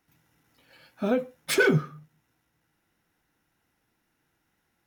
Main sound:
sneeze